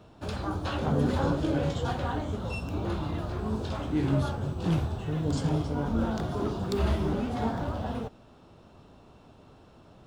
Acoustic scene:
crowded indoor